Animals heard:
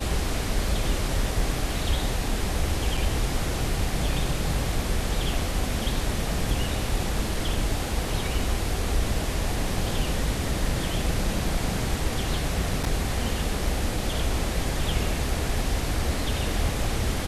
Red-eyed Vireo